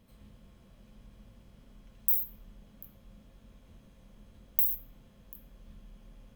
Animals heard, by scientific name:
Isophya rhodopensis